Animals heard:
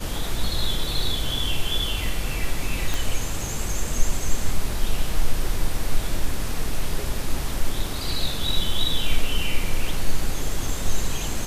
Black-and-white Warbler, Eastern Wood pewee, Red-eyed Vireo, Veery